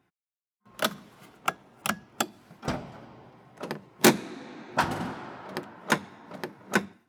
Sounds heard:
car, motor vehicle (road), vehicle